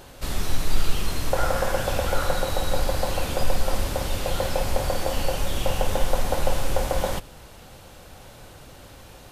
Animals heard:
Red-eyed Vireo, Winter Wren, Yellow-bellied Sapsucker